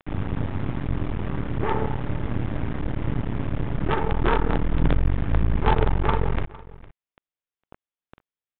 Dog barking in a sketchy neighborhood
Traffic passes as a dog barks in a sketchy neighborhood. The traffic gets quieter for a bit and then more traffic and a car with booming bass passes.
Hear all of my packs here.
bark, dog, neighborhood, noise, traffic